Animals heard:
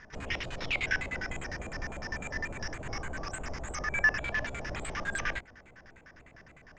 Black-capped Becard, Black-faced Antthrush, Gray Antbird, Screaming Piha